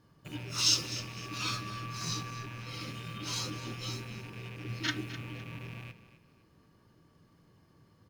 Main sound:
sniff